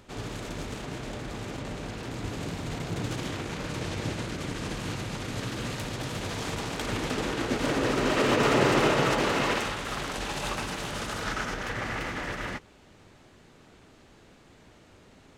This is the sound of a car going through an automated carwash. Recorded with a Zoom H6 and it's X/Y module from the passenger's side.
cars, city